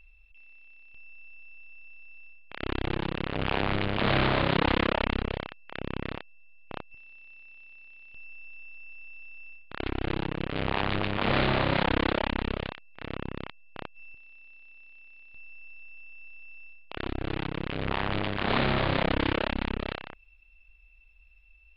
wierd render
I got this strange sound when i rendered a video a wile ago. I have no idea what caused it.
weird, humming, thrill, scary, sinister